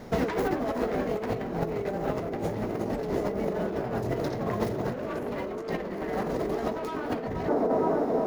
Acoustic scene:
crowded indoor